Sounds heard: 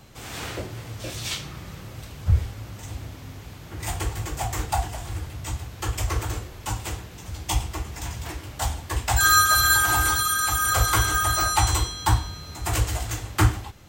keyboard typing, phone ringing